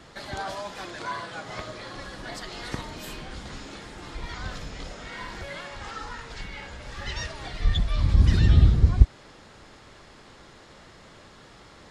newjersey AC boardwalk mono
Monophonic snippet of Atlantic City Boardwalk recorded with DS-40 and edited in Wavosaur.
atlantic-city, boardwalk